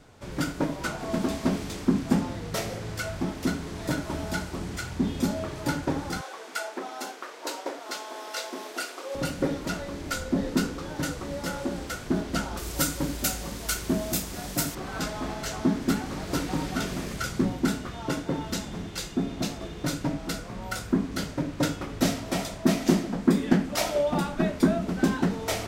A loose jam (by whom I'm guessing are Indonesian laborers) in a temporary compound next to the Sungshan Train Station. Their music was loud & clear; coming from behind a tall corrugated metal wall. No people were visible. Raw.
2009, singing, field-recording, taiwan, city, walk, drumming, h2, taipei